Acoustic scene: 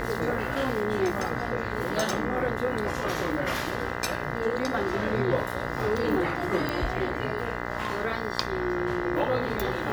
restaurant